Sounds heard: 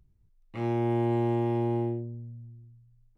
bowed string instrument, musical instrument, music